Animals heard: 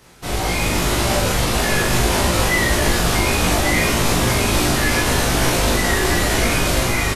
Yellow-backed Oriole